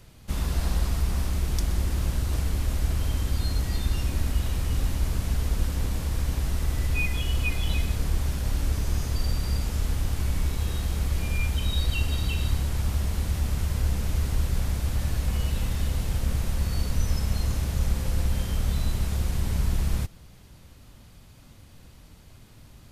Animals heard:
Black-throated Green Warbler, Hermit Thrush